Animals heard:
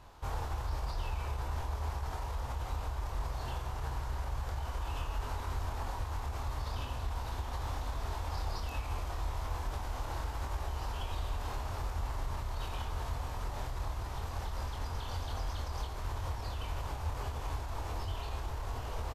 Ovenbird, Red-eyed Vireo